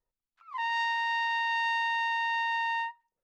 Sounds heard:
trumpet, brass instrument, musical instrument, music